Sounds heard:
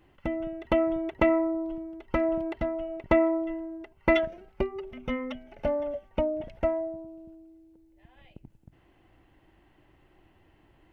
plucked string instrument, musical instrument, music